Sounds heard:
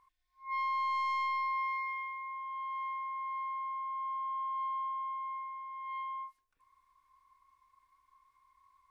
wind instrument and woodwind instrument, musical instrument, music